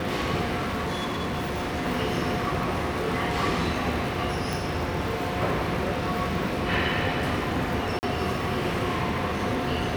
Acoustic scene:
subway station